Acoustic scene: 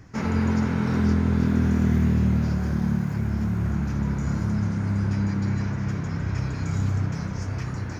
street